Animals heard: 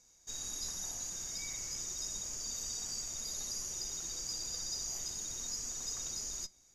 Spot-winged Antshrike